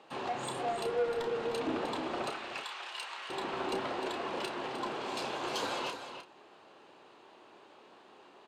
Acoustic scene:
car